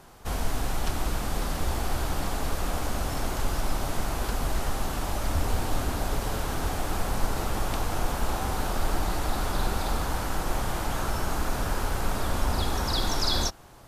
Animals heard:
Ovenbird